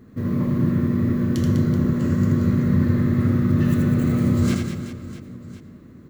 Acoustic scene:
restroom